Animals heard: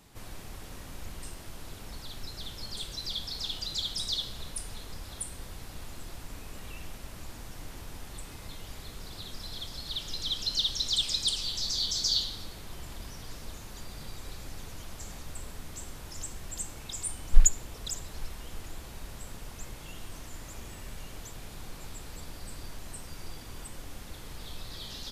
Black-throated Green Warbler, Hermit Thrush, Ovenbird, Unknown Mammal, Wood Thrush